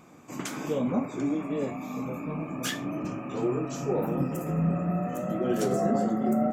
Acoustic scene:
subway